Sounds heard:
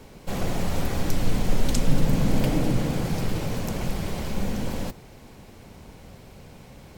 rain, water